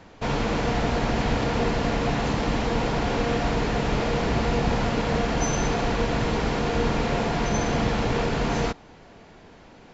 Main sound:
fan